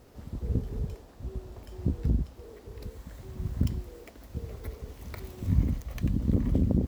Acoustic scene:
park